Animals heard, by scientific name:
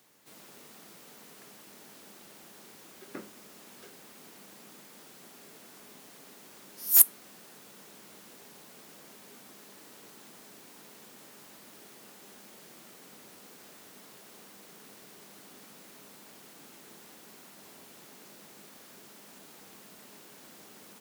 Poecilimon pseudornatus